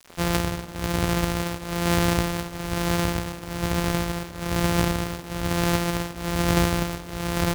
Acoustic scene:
park